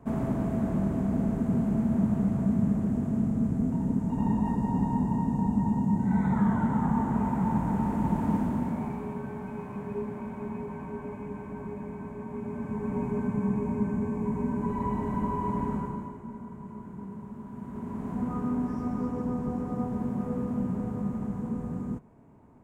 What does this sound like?
Eerie Ambience
Eerie background soundtrack
background, deep